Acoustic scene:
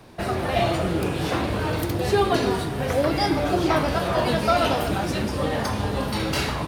restaurant